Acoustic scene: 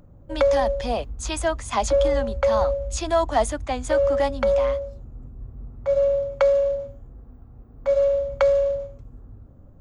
car